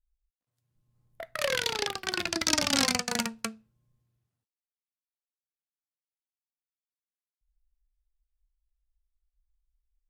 Toy accordeon Tube
A dollar store rubber accordeon plastic toy
Rode ntg2